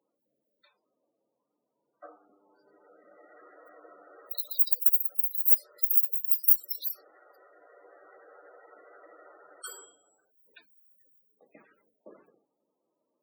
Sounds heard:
cutlery dishes, footsteps, microwave